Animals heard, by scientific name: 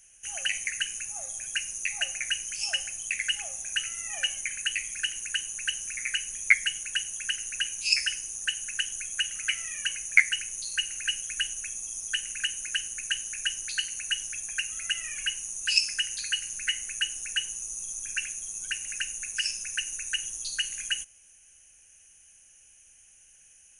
Dendropsophus minutus, Dendropsophus nanus, Leptodactylus podicipinus, Physalaemus albonotatus, Physalaemus cuvieri, Pithecopus azureus